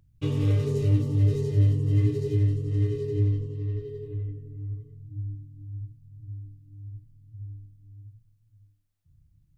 A large metal pot suspended on a rubber band. The pot is hit while spinning.
sound-design, spin, spinning, resonant, pot, metal, hit, sound, metallic, wah, pan